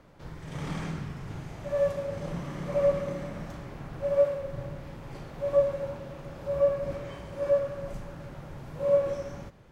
An unseen neighborhood dog barking from a balcony of a high-rise apartment building 100 meters away. Echo caused by a labyrinth of tile-covered buildings.